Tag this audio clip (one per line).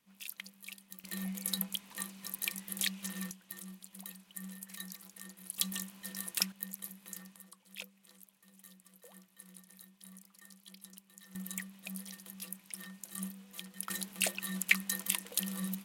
river
water
waves
nature
ambient
drop
splash
field-recording
trickle
babbling
stream
relaxing
splashing
gurgling
relaxation
gurgle
flow
creek
flowing
fountain
liquid
brook